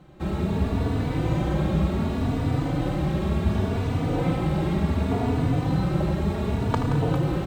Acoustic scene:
subway station